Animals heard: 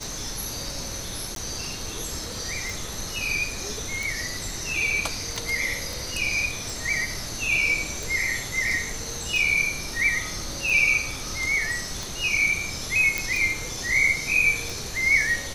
Amazonian Motmot, Black-billed Thrush, Undulated Tinamou, unidentified bird